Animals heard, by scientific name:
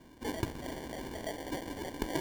Boana bischoffi, Sphaenorhynchus surdus